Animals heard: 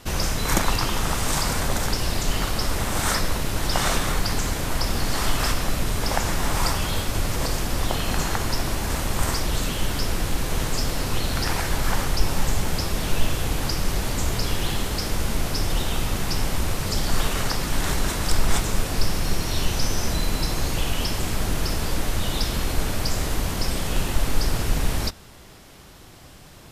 Black-throated Green Warbler